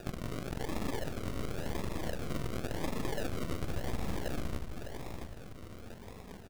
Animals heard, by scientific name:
Oecanthus rileyi